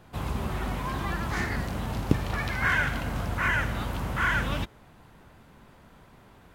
170719 Stockholm RosendahlsTraedgard F
The park area Rosendahls Trädgard in the east of Stockholm/Sweden. It is a sunny afternoon and people are lounging on the picnic meadow, some children are playing football in the midground. Voices, trees, some wind and birds, predominantly crows, feature. Near the end of the recording, a loud motorcycle passes by on the lane some 100m behind the recorder.
Recorded with a Zoom H2N. These are the FRONT channels of a 4ch surround recording. Mics set to 90° dispersion.
city, birds, Sweden, motorcycle, ambience, Europe, surround, field-recording